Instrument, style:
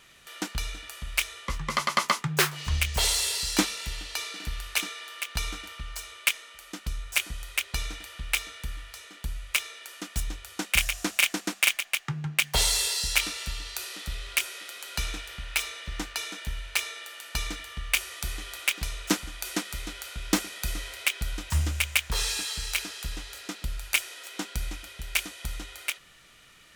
drum kit, funk